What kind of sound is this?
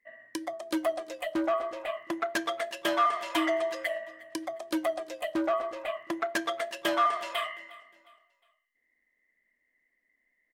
Pringle rhythm - Glass
hitting a Pringles Can + FX
delay, rhythm, resonant, rhythmic, loop, metallic, percussion